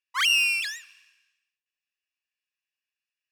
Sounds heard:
animal